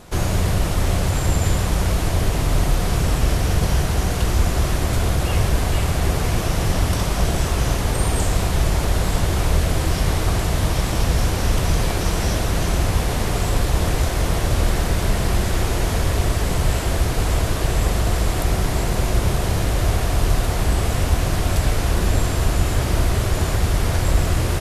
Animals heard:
Black-capped Chickadee, Tufted Titmouse